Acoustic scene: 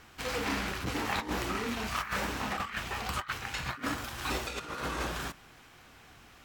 restaurant